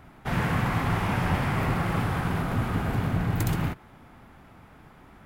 Car window
Several levels of opened window of a car